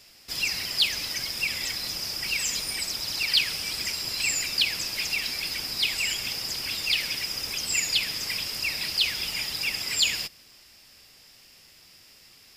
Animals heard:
Southern Black-Flycatcher